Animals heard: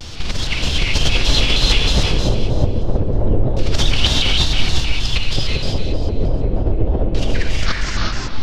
Red-eyed Vireo